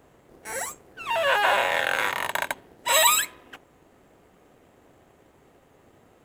chair squeak
made by moving the seat of a chair